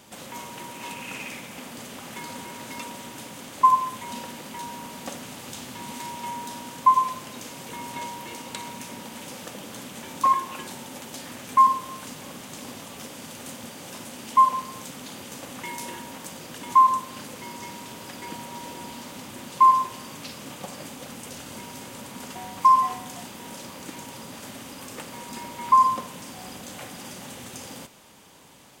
20190625.hamlet.night.085
Night ambiance in a N Spain little village during the summer. Soft rain, murmur of a small stream, and distant cowbell noise in background. Recorded at Mudá (Palencia Province), N Spain, using Audiotechnica BP4025 into Sound Devices Mixpre-3 with limiters off.
Alytes, ambiance, amphibian, cattle, common-midwife-toad, countryside, cowbell, crickets, field-recording, frog, night, rain, rural, stream, toad, village